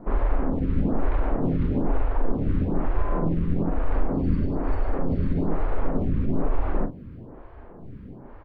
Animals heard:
Dark-eyed Junco, Hermit Thrush